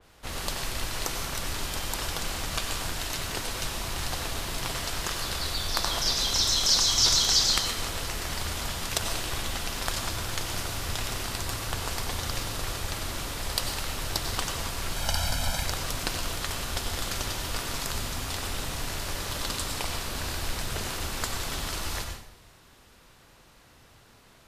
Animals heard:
Ovenbird